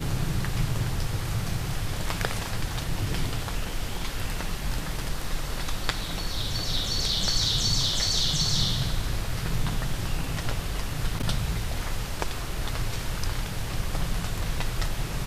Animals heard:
Ovenbird